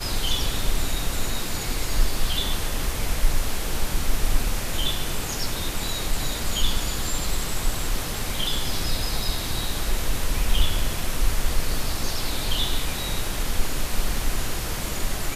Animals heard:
Mountain Chickadee, Western Tanager, Yellow-rumped Warbler